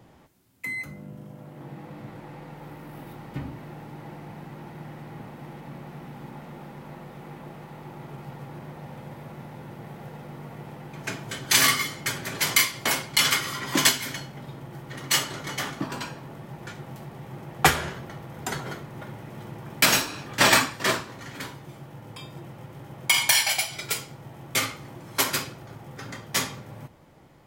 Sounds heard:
cutlery dishes, microwave